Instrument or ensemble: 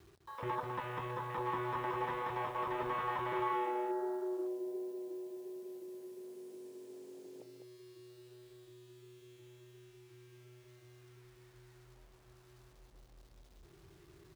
dan tranh